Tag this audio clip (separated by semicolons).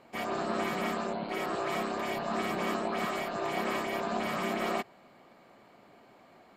Sound; Ambient; Sci-Fi; Background; game; Dub; track; project; Strange; Dubstep; Electronic; cartoon; Weird; video; Alien; Funny; Effect; Machine; Audio; Spooky; Noise